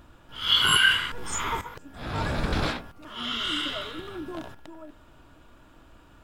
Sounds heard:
breathing, respiratory sounds